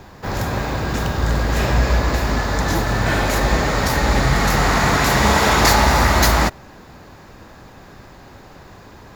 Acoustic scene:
street